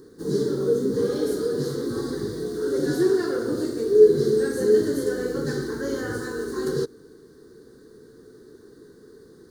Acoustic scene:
crowded indoor